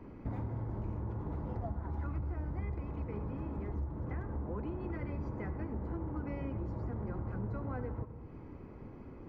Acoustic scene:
car